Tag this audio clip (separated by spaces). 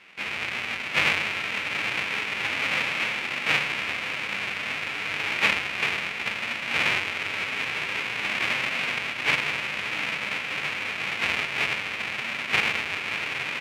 motor factory rumble industrial oil-pump machine heavy machinery derrick oil-rig